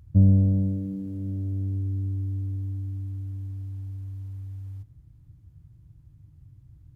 A pizzicato multisample note from my cello. The sample set ranges from C2 to C5, more or less the whole range of a normal cello, following the notes of a C scale. The filename will tell you which note is which. The cello was recorded with the Zoom H4 on-board mics.